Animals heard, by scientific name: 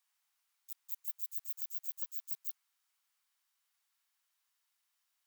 Phaneroptera falcata